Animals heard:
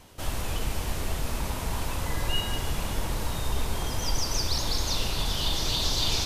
Black-capped Chickadee, Chestnut-sided Warbler, Ovenbird, Wood Thrush